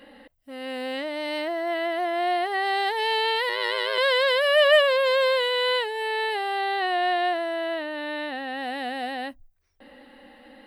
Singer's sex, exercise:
female, scales